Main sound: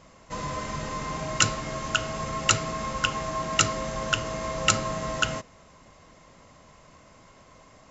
valve